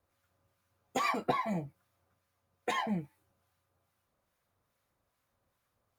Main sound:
cough